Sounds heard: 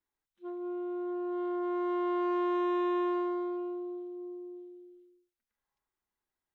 wind instrument and woodwind instrument, musical instrument, music